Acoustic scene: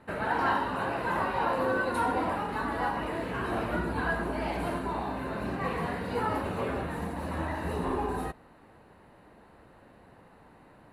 cafe